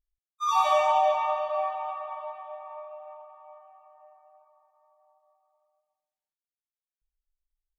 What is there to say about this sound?
UI Confirmation Alert, D1
A pleasant UI confirmation alert sound created by taking one of my didgeridoo samples into a sampler and playing a simple major seventh chord in a descending arpeggiation.
An example of how you might credit is by putting this in the description/credits:
Originally created using Cubase and Kontakt on 5th December 2017.
click, bleep, menu, game, gui, ui, beep, alert, confirmation, interface